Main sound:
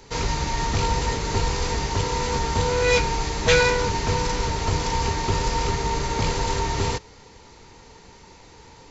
slide rail